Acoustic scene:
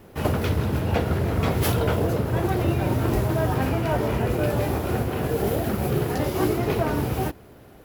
crowded indoor